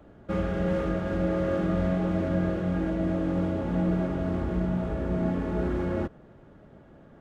Synth Loop 11 2 - (Time-Stretched)
Synth Loop 11